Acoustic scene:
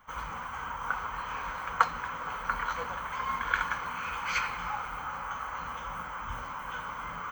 park